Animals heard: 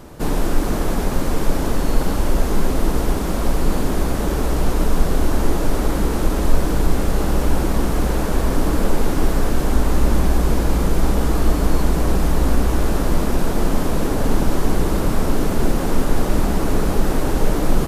Black-throated Green Warbler